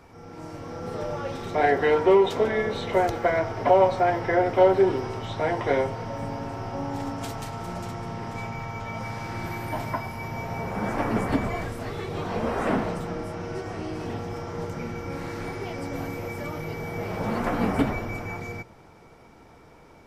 London Underground Ambiance
On-train ambience
announcement, field-recording, london, london-underground, metro, subway, train, tube, underground